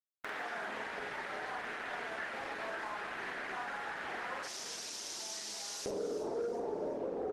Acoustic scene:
crowded indoor